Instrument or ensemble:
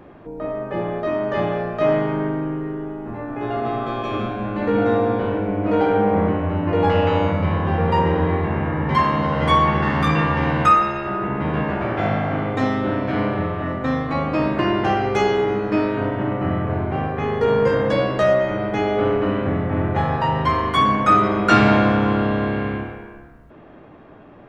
solo piano